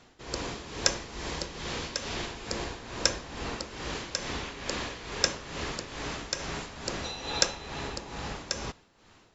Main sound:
valve